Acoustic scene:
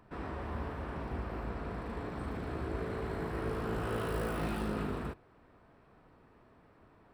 residential area